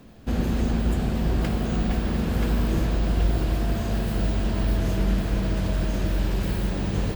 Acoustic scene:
bus